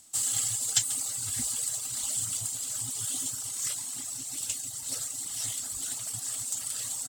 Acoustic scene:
kitchen